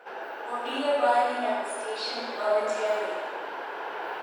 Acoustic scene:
subway station